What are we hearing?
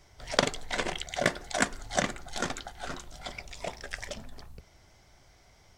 This is a recording of an english labrador eating.
eating, chow, bowl, food, dog